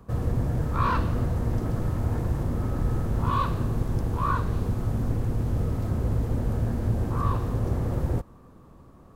A raven flying by overhead in a forest on Gabriola Island off the coast of BC. Some droney ambiance from steel mill across the water in Nanaimo. As the raven flies overhead, it is remarkable how well the mic picked up the flapping of its wings. Recorded with a Zoom H2.
caw, flyby, wing